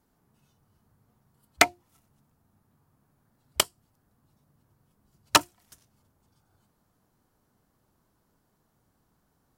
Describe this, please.
Sticks Hitting sticks
sticks hitting each other for dull wood sounds
smack, crack, hit, Sticks, together, stick, wood